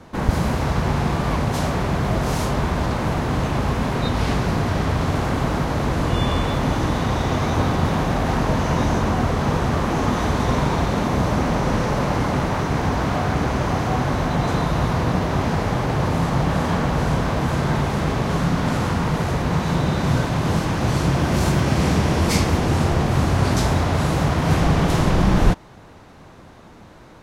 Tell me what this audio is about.
180623 AMBIÊNCIA URBANA 01 60s
Urban ambience normalized to -3dB.